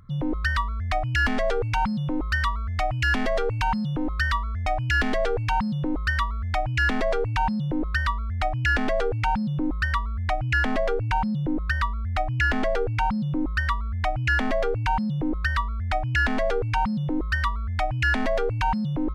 Unused Sequence that I recorded using my modular analog synth
modular, sequence